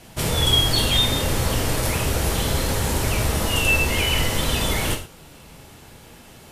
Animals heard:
Black-headed Grosbeak, Hermit Thrush